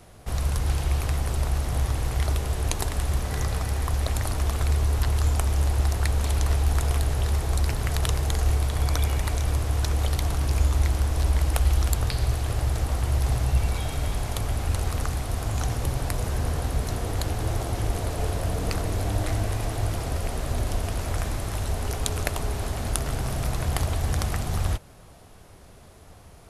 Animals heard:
Wood Thrush